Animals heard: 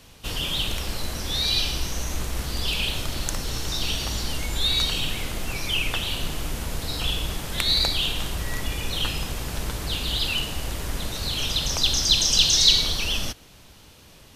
Black-throated Blue Warbler, Hermit Thrush, Ovenbird, Red-eyed Vireo, Wood Thrush